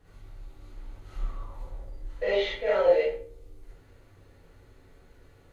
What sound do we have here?
The sound of a Lift/elevator recorded in the National Museum of Scotland, Edinburgh.
Recorded on a Sharp Mini disc recorder and an Audio Technica ART25 Stereo Mic
elevator, lift, museum, scotland